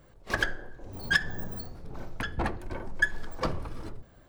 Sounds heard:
squeak